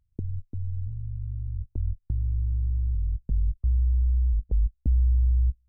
Deep grooving D&B style bass part, tweaked in Garageband and rendered.